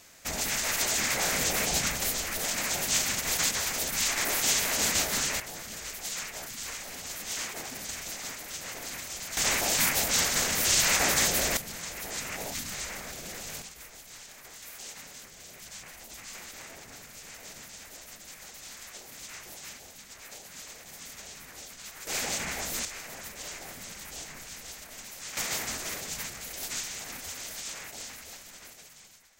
Noise Garden 19
1.This sample is part of the "Noise Garden" sample pack. 2 minutes of pure ambient droning noisescape. Heavy rainy and windy noise.
drone, effect, soundscape, reaktor, electronic, noise